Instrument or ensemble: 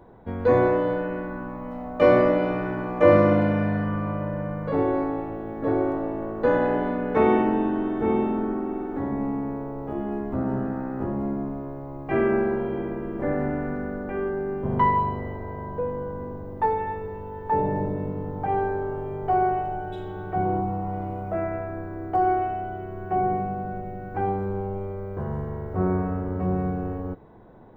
solo piano